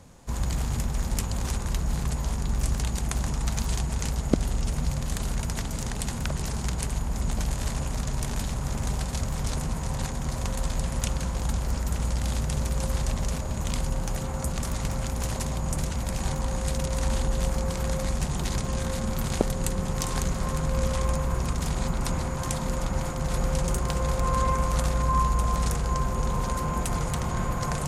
Sounds of the city and suburbs recorded with Olympus DS-40 with Sony ECMDS70P. Rain water runing down a spout from the roof of a building on to a bush after it rained.
drain, field-recording, street, traffic, rain